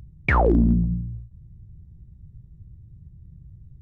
Analog Drum Kit made with a DSI evolver.
Analog, Drum, Kit, Synth